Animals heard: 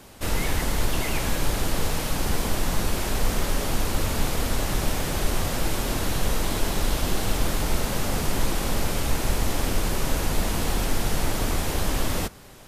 Rose-breasted Grosbeak